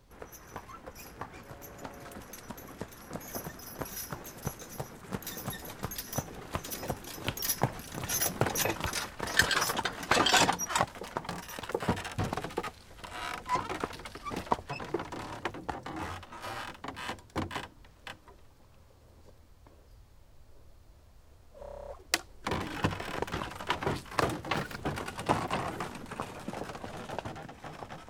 SE HORSE & wagon coming forward from far - stops - slow start - dynamic start
carriage, horse, wagon